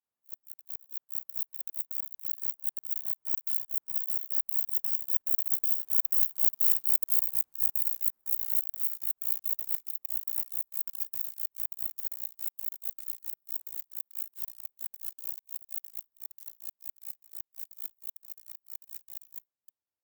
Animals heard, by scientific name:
Metrioptera buyssoni